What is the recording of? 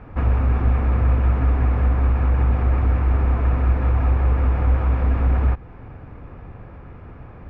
110806-whirr of recharging2
06.08.2011: seventh day of ethnographic research about truck drivers culture. second day of three-day pause. Oure in Denmark, fruit-processing plant. sound of recharging truck.
denmark, drone, engine, field-recording, noise, oure, recharging, whirr